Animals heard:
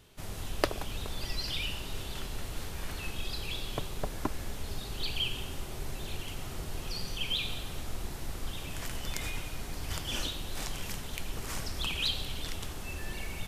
Red-eyed Vireo, Wood Thrush